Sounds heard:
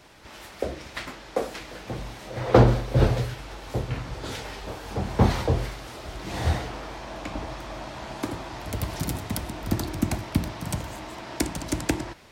footsteps, keyboard typing